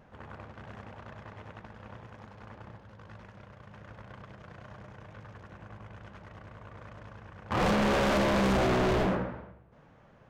Top Fuel 4 - Santa Pod (C)
Recorded using a Sony PCM-D50 at Santa Pod raceway in the UK.
Motor-Racing, Dragster, Race, Drag-Racing